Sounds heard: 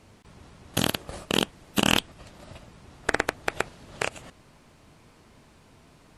fart